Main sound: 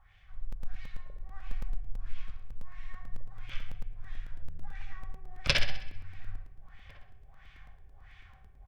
mosquito